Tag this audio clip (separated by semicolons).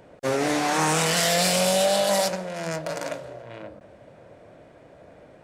gear; racing; automobile; moving; fast; vehicle; race; engine; driving; race-car; vroom; car; accelerating; speeding; motor; revving; drive; screeching; tires